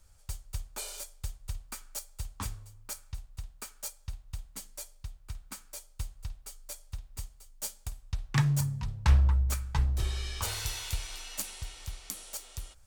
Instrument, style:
drum kit, latin